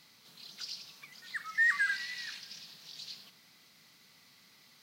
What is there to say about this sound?
20090506.golden.oriole
the flute-like, mysterious singing of one Golden Oriole (Orioulus oriolus, Spanish Oropendola), with chirps of House Martins in background. I couldn't see the bird, but my guess is it was some 200 m away from the mics, so it was a powerful singer (and powerful mics!). Recorded on the shore of Embalse Agrio Dam (Aznalcollar, Sierra Morena S Spain). Sennheiser MKH60 + MKH30 into Shure FP24, Edirol R09 recorder. Decoded to mid-side stereo with free Voxengo VST plugin
ambiance, house-martin, nature, oriole, oropendola, south-spain, spring